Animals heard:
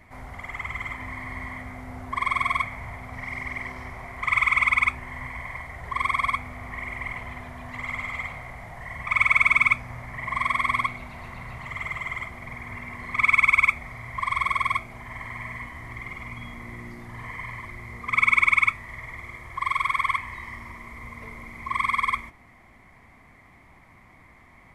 American Robin